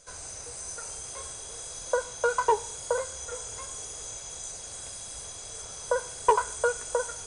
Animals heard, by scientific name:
Boana faber